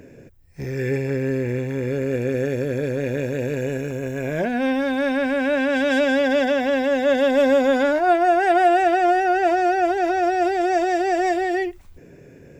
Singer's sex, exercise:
male, long tones